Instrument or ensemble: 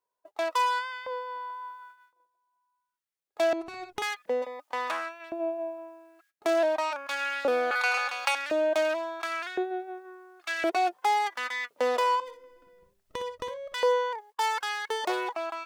acoustic guitar